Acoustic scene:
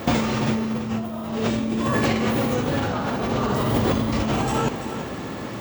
crowded indoor